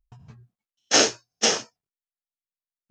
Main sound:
sniff